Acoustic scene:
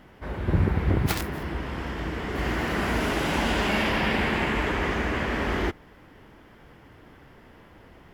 street